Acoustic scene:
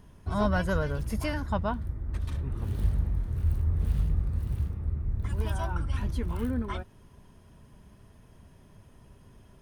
car